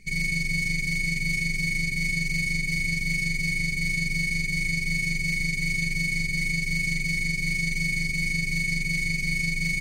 hypnotic texture simulating some weird machines running in background
ambience, ambient, atmosphere, backgroung, drone, electro, engine, experiment, film, fx, illbient, industrial, machine, noise, pad, sci-fi, score, soundeffect, soundscape, soundtrack, strange, suspence, texture, weird